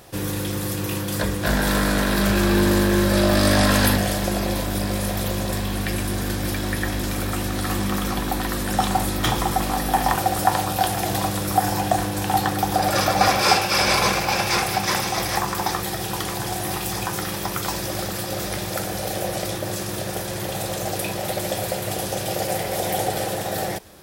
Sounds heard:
coffee machine, microwave, running water